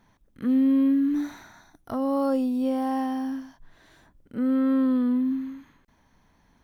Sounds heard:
human voice